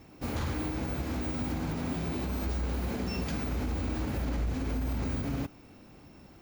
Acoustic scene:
cafe